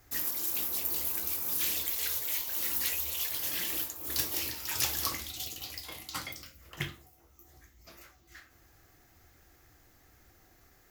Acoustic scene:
restroom